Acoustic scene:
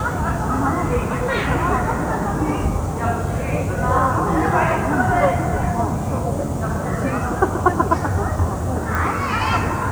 park